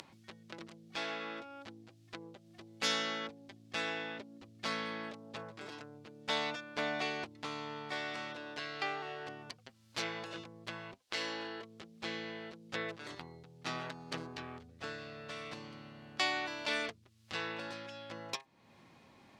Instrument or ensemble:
acoustic guitar